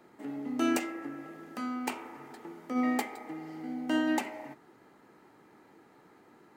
Random stringz
Uneek guitar experiments created by Andrew Thackray
Guitar, instrumental, strings